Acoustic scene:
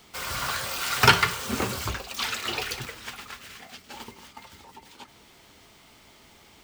kitchen